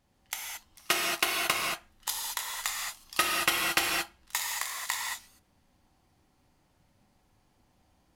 Mysounds HCP Naïg sweet&watch
This is one of the sounds producted by our class with objects of everyday life.